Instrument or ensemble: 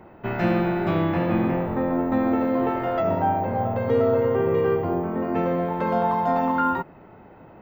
solo piano